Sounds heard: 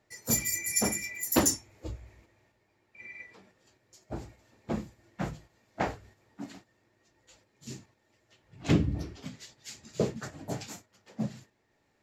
door open close, footsteps, keychain, phone ringing